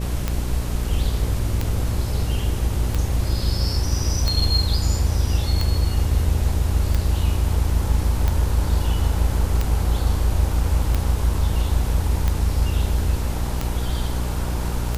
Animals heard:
Black-throated Green Warbler, Red-eyed Vireo